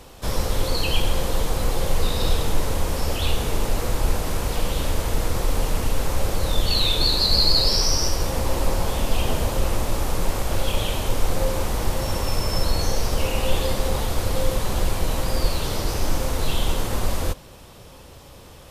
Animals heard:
Black-throated Blue Warbler, Black-throated Green Warbler, Red-eyed Vireo